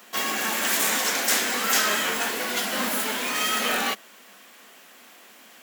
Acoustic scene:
crowded indoor